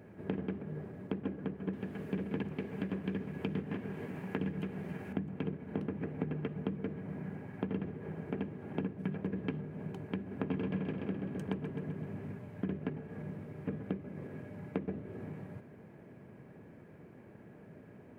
Recording of fireworks, which can be used as the base for creating a gunfire, mortar, explosion sound effect.
firecrackers, years, bomb, new, mortar, explosion, fireworks